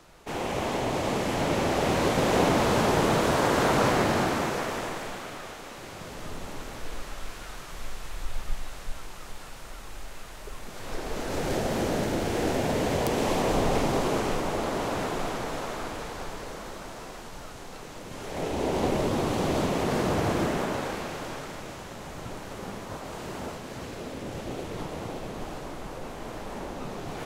CFX-20130331-UK-DorsetSeaBeach04 seaguls
Sea Beach Ambience - now with added guls!